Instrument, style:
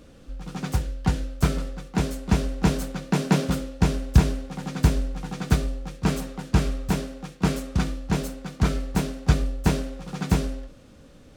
drum kit, jazz